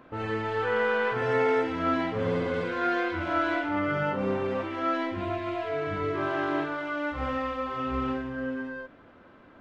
This is one of the musical motifs that I composed on the theme of fairy tales of the Magic Land. This is just a musical score, I used the standard MuseScore3 soundbank to play notes. If you are interested, in my free time I can work on a complete music track, independent projects are welcome. To do this, just send me a message.